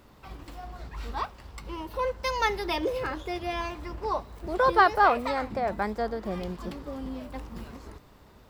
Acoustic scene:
park